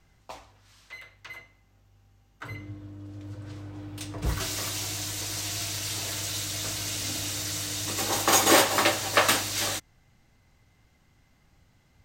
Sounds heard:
cutlery dishes, footsteps, microwave, running water